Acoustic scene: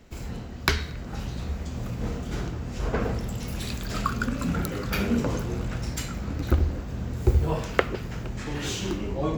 restaurant